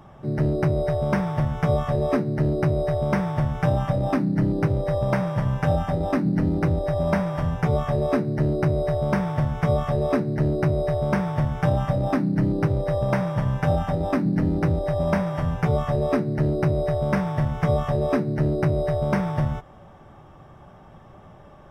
8 bit game loop 008 simple mix 1 long 120 bpm
120, 8, 8-bit, 8bit, 8-bits, bass, beat, bit, bpm, drum, electro, electronic, free, game, gameboy, gameloop, gamemusic, loop, loops, mario, music, nintendo, sega, synth